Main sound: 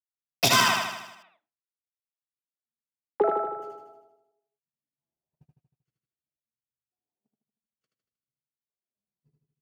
cough